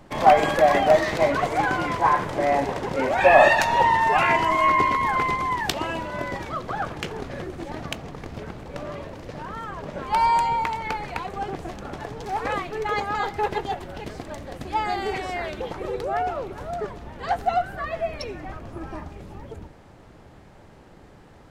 Horse race French Fry wins
This is a recording of a race at Arapahoe Park in Colorado. The crowd was really rooting for a horse named French Fry.
announcer, horse, horse-race, crowd, race